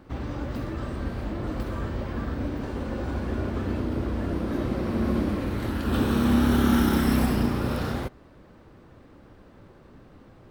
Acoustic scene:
street